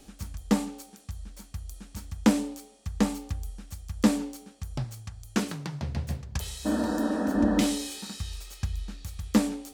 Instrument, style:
drum kit, rock